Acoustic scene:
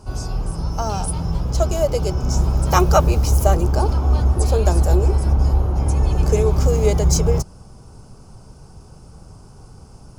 car